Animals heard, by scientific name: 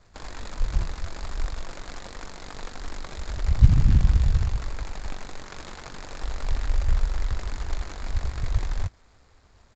Gampsocleis glabra